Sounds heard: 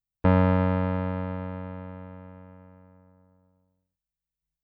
keyboard (musical), musical instrument, music